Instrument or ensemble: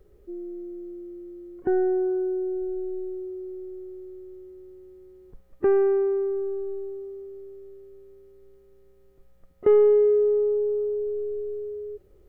electric guitar